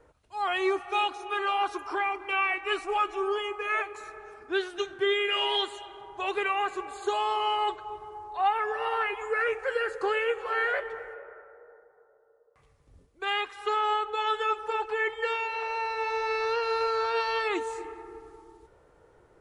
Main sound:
speech